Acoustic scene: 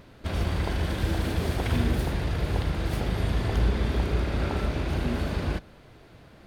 street